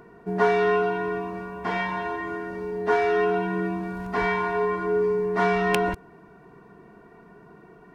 Bled Mad Church Bells
h1 zoom. Bells just keeping ringing for many minutes.Starts win one ring and then another one. Stopped recording after a few minutes.